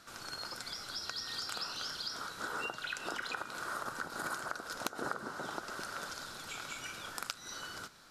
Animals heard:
Hawaii Amakihi, Iiwi, Omao